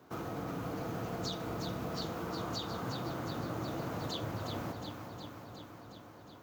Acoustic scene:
park